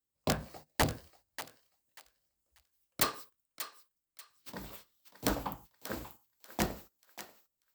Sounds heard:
footsteps, light switch